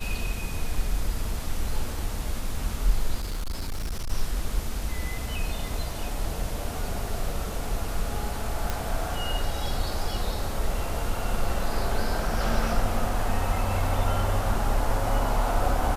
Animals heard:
Common Yellowthroat, Hermit Thrush, Northern Parula, Red-winged Blackbird